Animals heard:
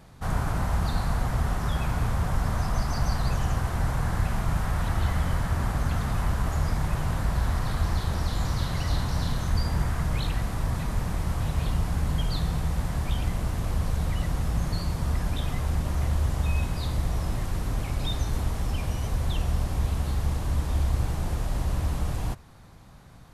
Gray Catbird, Ovenbird, Yellow Warbler